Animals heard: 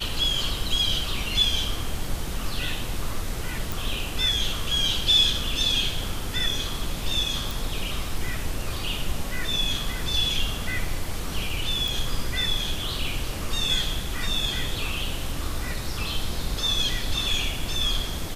American Crow, Blue Jay, Red-eyed Vireo